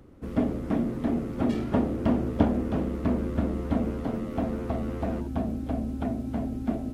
I want honor the cherokee tribe with this short sound, which you may also call music.
cherokee, natives, USA